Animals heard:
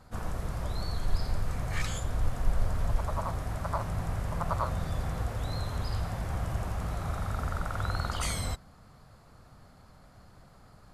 Common Grackle, Eastern Phoebe